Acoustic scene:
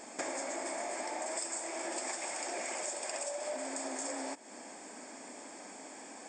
bus